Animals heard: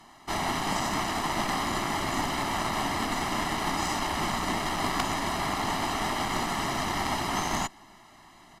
Buff-throated Saltator